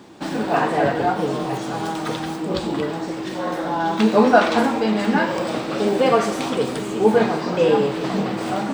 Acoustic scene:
crowded indoor